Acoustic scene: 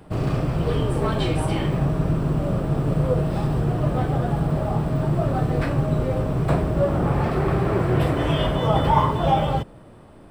subway